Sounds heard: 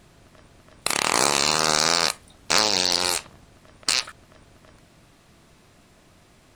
fart